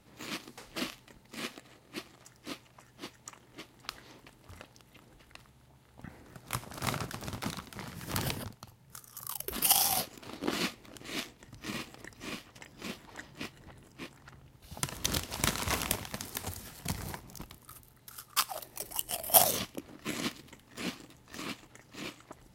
Eating chips, munching, smacking, bag rustle
Eating chips and making typical sounds (munching, swallowing, bag rustle)
Recorded with a Zoom H1 (internal mics)
chips, eat, food, mouth, munch, rustle, swallow